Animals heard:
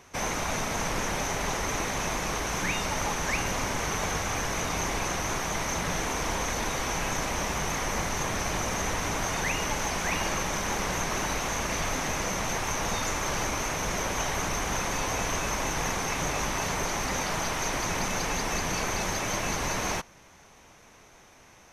Slate-colored Boubou